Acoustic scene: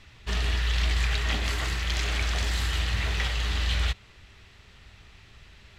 restroom